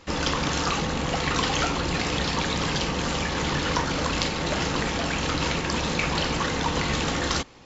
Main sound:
pump